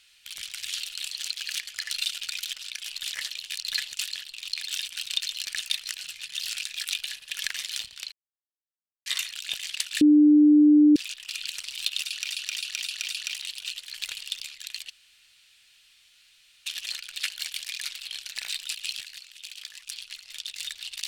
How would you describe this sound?
hard Loop sample for a wood and seeds rattle for virtual instruments